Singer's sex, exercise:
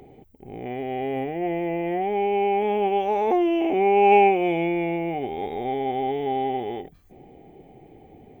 male, arpeggios